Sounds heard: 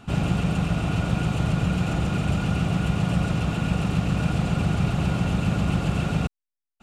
accelerating and revving and vroom, engine